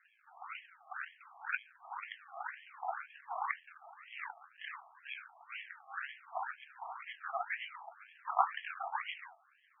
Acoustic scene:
restroom